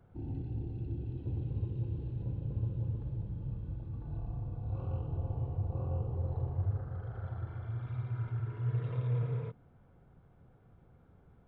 Distant monster Calling. Down-pitched human voice with delay and reverb.